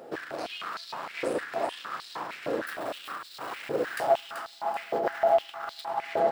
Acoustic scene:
subway